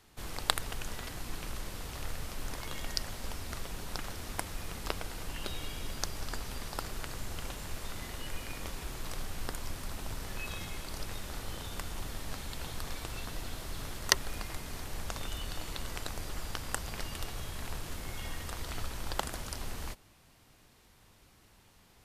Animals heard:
Ovenbird, Wood Thrush, Yellow-rumped Warbler